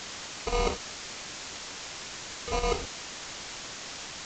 You can hear an electrocardiogram of an elder of the Clínic Hospital from Barcelona.
campus-upf, electrocardiogram, hospital, UPF-CS14